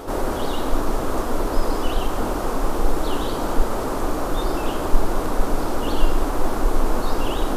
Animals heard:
Red-eyed Vireo